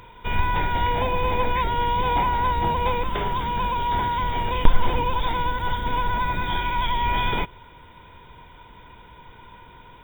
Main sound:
mosquito